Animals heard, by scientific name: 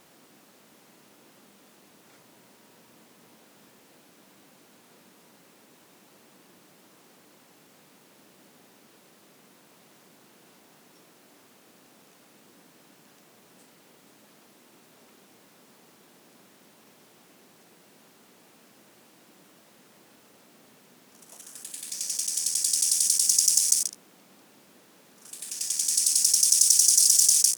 Chorthippus biguttulus